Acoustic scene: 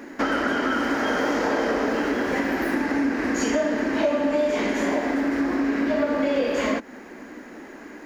subway station